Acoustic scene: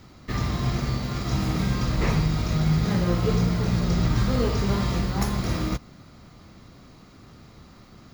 cafe